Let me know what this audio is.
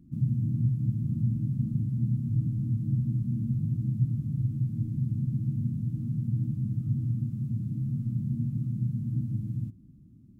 LAYERS 017 - MOTORCYCLE DOOM-121
LAYERS 017 - MOTORCYCLE DOOM is a multisample package, this time not containing every single sound of the keyboard, but only the C-keys and the highest one. I only added those sounds because there is very little variation between the sounds if I would upload every key. The process of creating this sound was quite complicated. I tool 3 self made motorcycle recordings (one of 60 seconds, one of 30 seconds and the final one of 26 seconds), spread them across every possible key within NI Kontakt 4 using Tone Machine 2 with a different speed settings: the 1 minute recording got a 50% speed setting, while the other 2 received a 25% setting. I mixed the 3 layers with equal volume and then added 3 convolution reverbs in sequence, each time with the original motorcycle recordings as convolution source. The result is a low frequency drone like sound which builds up slowly and fades away in a subtle slow way. I used this multisample as base for LAYERS 017 - MOTORCYCLE DOOM 2